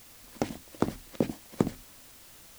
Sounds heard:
run